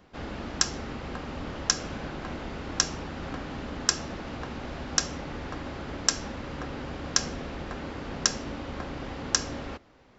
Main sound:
valve